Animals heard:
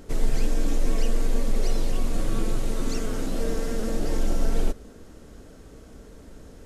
Hawaii Amakihi